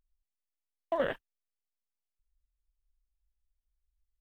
Parrot oh yeah mumble to himself
Parrot mumbling oh yeah.
Imitated by voice over Janessa Cooper with Pro Voice Master Services and done in our studios. Enjoy,
parrot, macaw, mimic, bird, chatter, cry, birds, talk, imitate, talks, tropical, talking, pet, rainforest, exotic